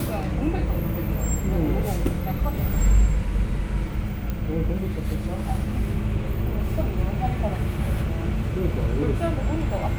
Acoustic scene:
bus